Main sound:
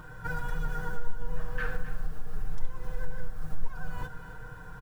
mosquito